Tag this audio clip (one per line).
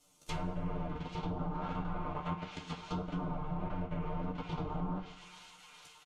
dragon
remix
voice